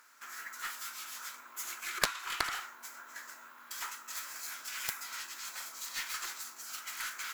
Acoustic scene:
kitchen